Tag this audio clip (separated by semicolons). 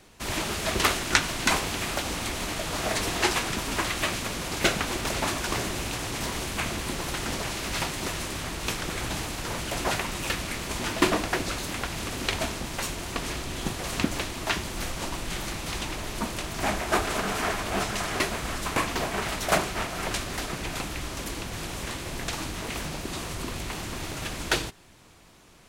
environment; field-recording; phonography